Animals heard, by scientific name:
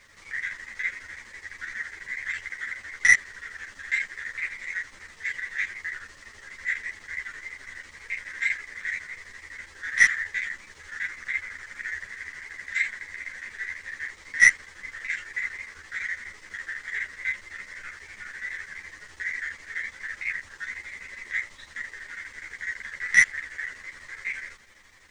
Boana bischoffi